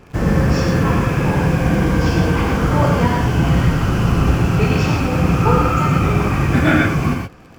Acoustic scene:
subway